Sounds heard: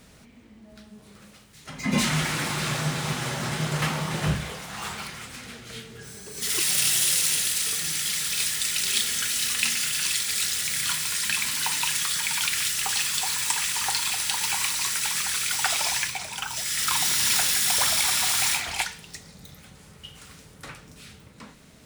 running water, toilet flushing